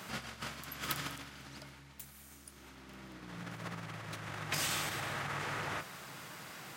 The sound of a tyre / tire being filled with compressed air. Mics were resting on the ground next to the tyre. Quite a lot of other car noises in the background unfortunately. I'll have to go back late one night and do it right. Recording chain: Panasonic WM61A (microphones) - Edirol R09HR (digital recorder).